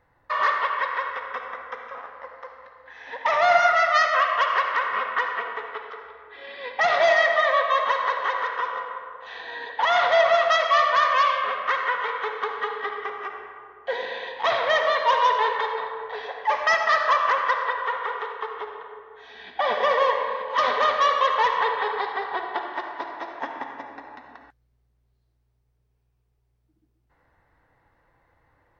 Yandere laughter
here is my rendition of a crazy yandere type laugh. With echo to make it a little more spooky.
yandere, anime